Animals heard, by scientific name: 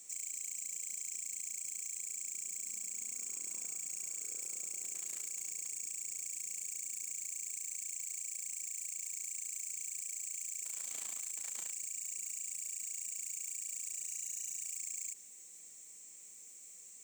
Mecopoda elongata